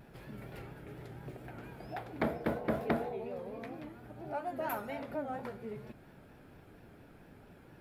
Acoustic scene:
cafe